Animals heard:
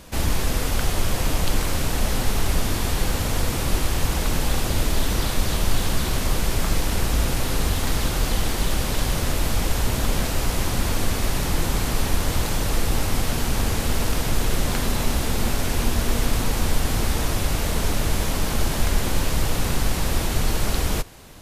Ovenbird